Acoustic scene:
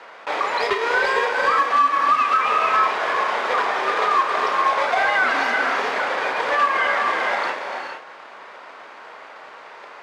park